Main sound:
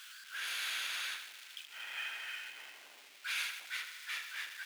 sniff